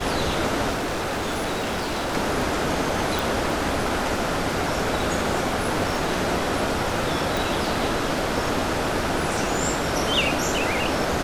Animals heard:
Buff-throated Saltator